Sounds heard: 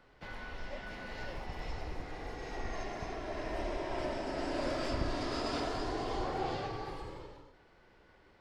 fixed-wing aircraft and airplane, aircraft, vehicle